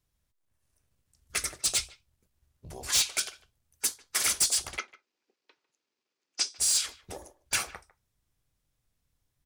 2 of 3 insectoid talking sounds I did on my phone after watching a half decent sci-fi anime with insectoids in it but didn't have a good enough talking sequence imho. •√π¶∆°¥
bug, clicking, creature, fx, gabber, insect, Insectoid, monster, mutant, sci-fi, space, weird